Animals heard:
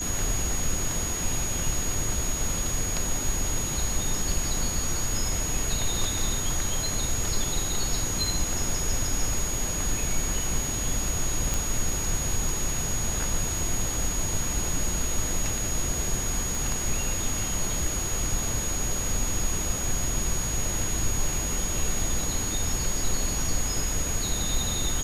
Winter Wren